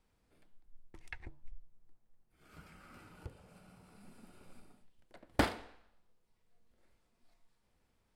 dragging a plastic bucket.
bucket, drag, plastic